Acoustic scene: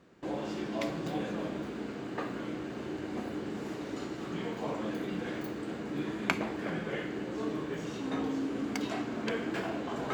restaurant